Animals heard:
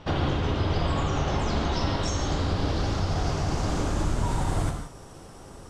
Rufous-capped Warbler